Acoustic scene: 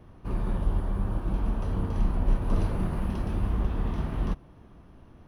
elevator